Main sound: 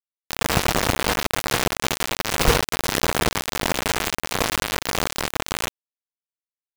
fan